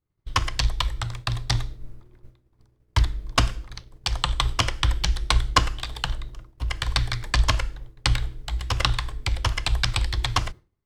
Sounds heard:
computer keyboard, typing, domestic sounds and home sounds